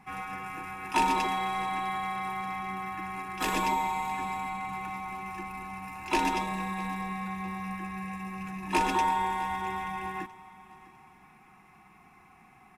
wall clock chiming and ticking
a ticking wall clock chimes 9 times, 10 times and 11 times. including the ticking noise. the clock is old, so maybe the bell isn't that perfect, than newer ones.
bell, clock, tick